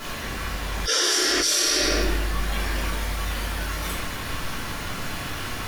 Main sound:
sniff